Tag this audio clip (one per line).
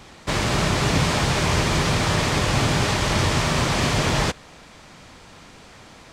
power
fan
large-blower
electric-motor